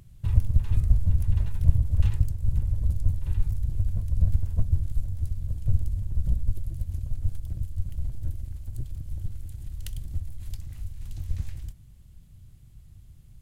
I crumpled up some newspaper, applied a lighter's flame, threw it into an old 1940s wood burning stove and got a roaring fire going. The intensity of the fire rumbles the glass on the front of the stove.